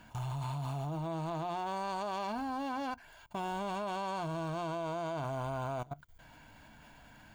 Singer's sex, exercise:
male, arpeggios